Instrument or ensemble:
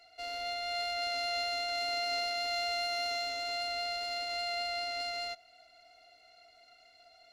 violin